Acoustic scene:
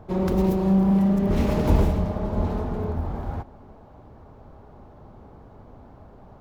bus